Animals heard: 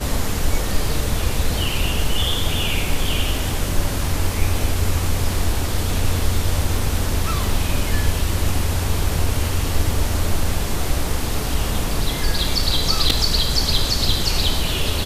American Crow, Ovenbird, Scarlet Tanager, Wood Thrush, Yellow-bellied Sapsucker